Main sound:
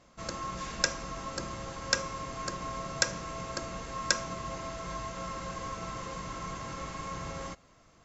valve